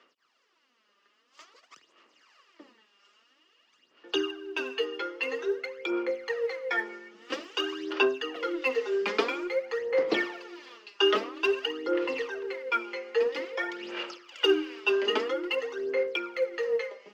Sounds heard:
phone ringing, wardrobe drawer open close